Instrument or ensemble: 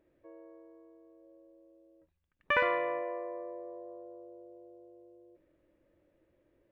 electric guitar